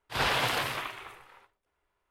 Grabbing a big heap of gravel.
Mix and minimal cleanup of: